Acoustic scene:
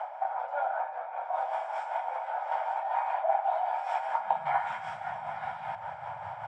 park